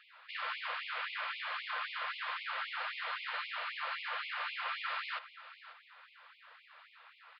Noise installation @ “Shakhta”
The project takes the form of an amplified live stream of the sound of a motorway.
The purpose is to hear unnatural sound within an existing natural environment,
creating interesting and unusual details of frequencies while watching object (motorway). Tbilisi, Georgia Tascam DR-40x